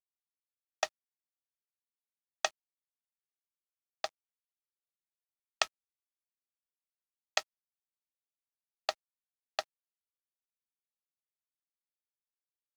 Slate board: Slate board clapping, clapping is harsh and fast. Recorded with a Zoom H6 recorder using a stereo(X/Y) microphone. The sound was post-processed in order to enhance sound (subtle compression and EQ).
Slate-board, OWI